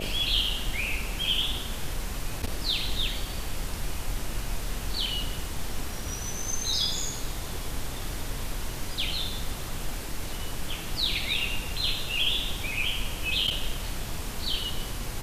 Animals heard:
Black-throated Green Warbler, Blue-headed Vireo, Eastern Wood pewee, Scarlet Tanager